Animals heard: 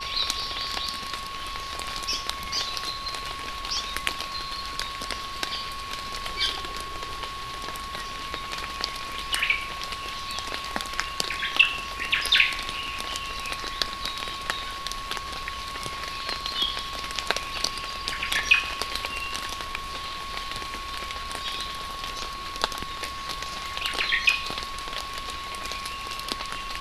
Apapane, Hawaii Amakihi, Omao, Red-billed Leiothrix